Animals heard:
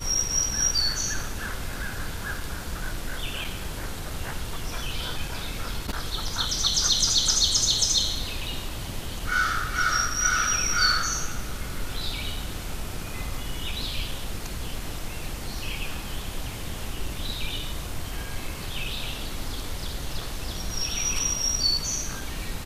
American Crow, Black-throated Green Warbler, Ovenbird, Red-eyed Vireo, Wood Thrush